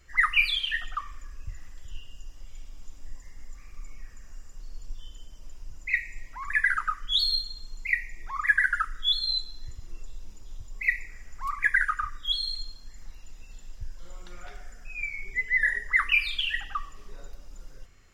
Bird Song 03
Asia, Nature, South, East